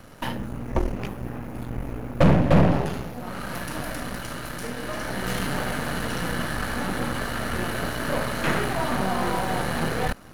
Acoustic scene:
cafe